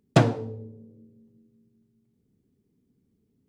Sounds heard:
drum, percussion, musical instrument, music